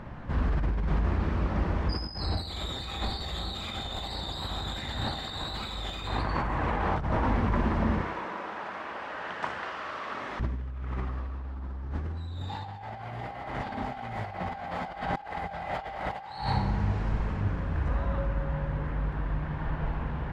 creaking citylight02
used equipment - edirol-r4, sennheiser mkh406t, rycote softie
i recorded this on windy october evening at bratislava, slovakia
rust, billboard, citylight, atmosphere, nigt, creak, cars